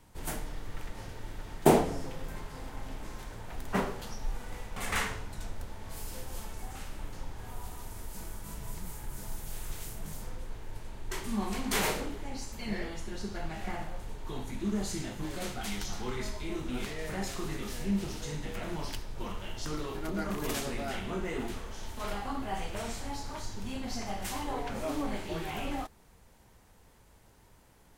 ambiance inside a supermarket, Spanish PA system / ambiente dentro de un supermercado, megafonía en español
field-recording, city, shopping, pa-system, tannoy, ambiance